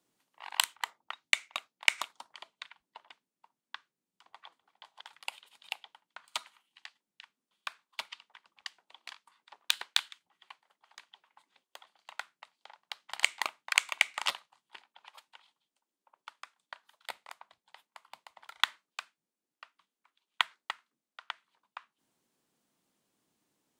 Recording of me playing video games on my xbox controller.